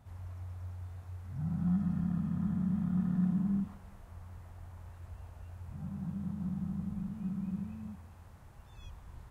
Mooing Cows, Sad, Upset
Heard some cows across my street mooing at each other. They sounded sad and/or upset. Recorded on the Zoom H4N. Edited in Reaper to remove dead air/movement/excessive wind and EQ'd some of the high frequency noise out.
ambience, animal-sound, Birds, Cow, Moo, Mooing, nature, Outdoors, sad